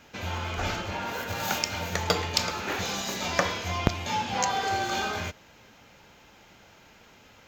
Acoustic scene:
restaurant